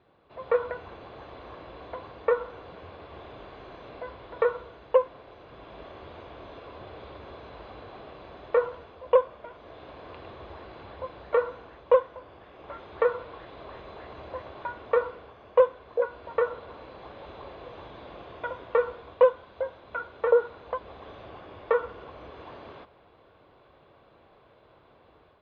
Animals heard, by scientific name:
Boana faber